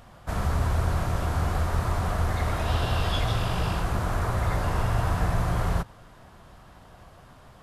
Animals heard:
Red-winged Blackbird